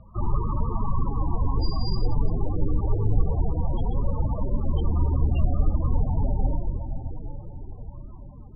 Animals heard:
Black-throated Green Warbler, Scarlet Tanager